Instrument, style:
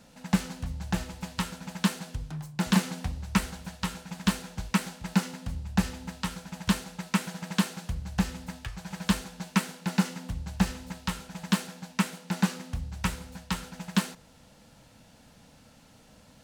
drum kit, neworleans